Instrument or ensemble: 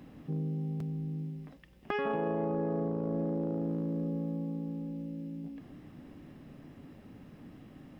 electric guitar